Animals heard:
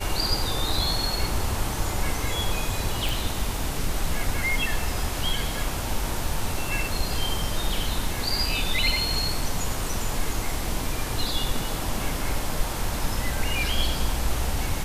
Blackburnian Warbler, Blue-headed Vireo, Eastern Wood pewee, Hermit Thrush, White-breasted Nuthatch, Wood Thrush